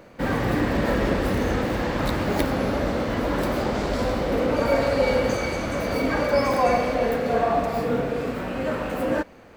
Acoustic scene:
subway station